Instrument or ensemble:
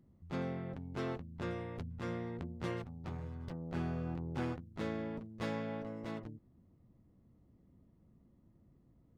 acoustic guitar